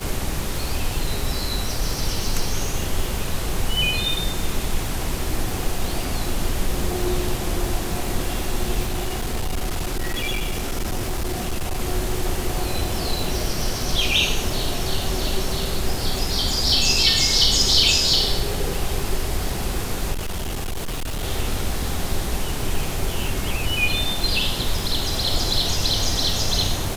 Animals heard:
Black-throated Blue Warbler, Eastern Wood pewee, Ovenbird, Red-eyed Vireo, Scarlet Tanager, Wood Thrush